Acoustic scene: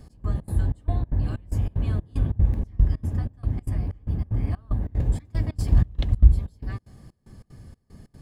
car